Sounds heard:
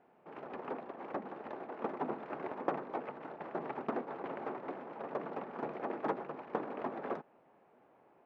rain, water